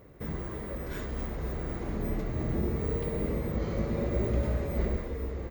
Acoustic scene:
bus